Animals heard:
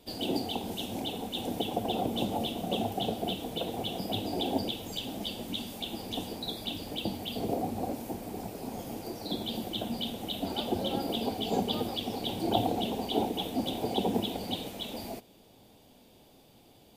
Gray Apalis